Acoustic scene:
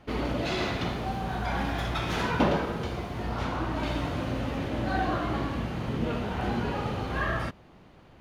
restaurant